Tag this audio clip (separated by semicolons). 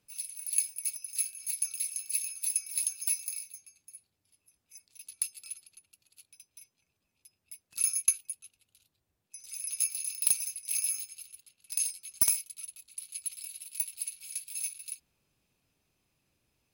bell; bells; chimes; claus; clause; jingle; magic; metallic; percussion; santa; sparkle; sparkly; toy